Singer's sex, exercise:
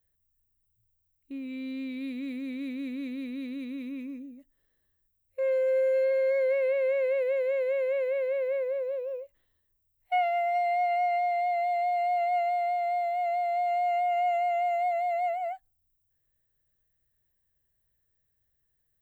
female, long tones